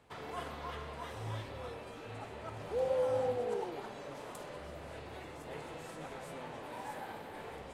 people waiting for symphony
Don Giovani as the orchestra warms up
auditorium, music, crowd, symphony, audience